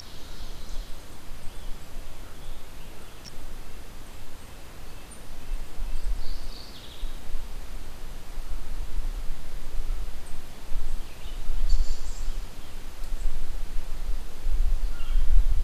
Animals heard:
American Crow, American Robin, Mourning Warbler, Ovenbird, Red-breasted Nuthatch, Scarlet Tanager